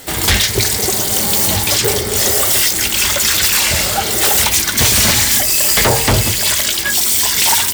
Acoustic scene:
kitchen